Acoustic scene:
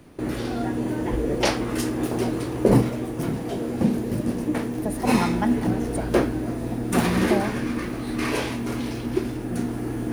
cafe